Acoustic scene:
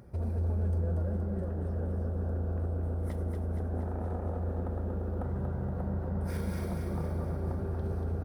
car